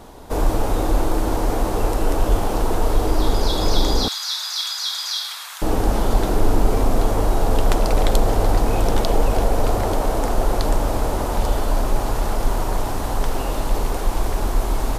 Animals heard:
Ovenbird, Red-eyed Vireo